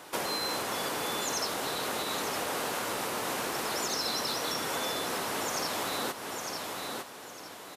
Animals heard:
MacGillivray's Warbler, Mountain Chickadee